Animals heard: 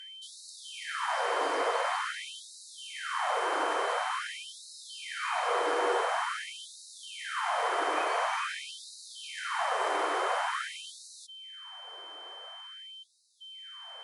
Tufted Titmouse